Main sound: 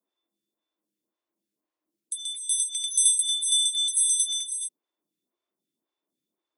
bell